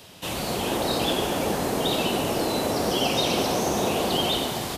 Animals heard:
Black-throated Blue Warbler, Red-eyed Vireo